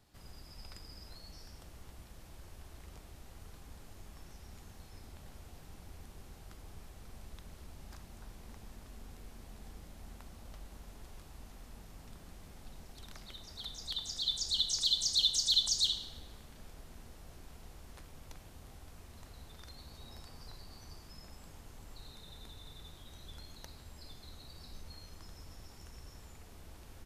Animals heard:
Black-throated Green Warbler, Brown Creeper, Ovenbird, Winter Wren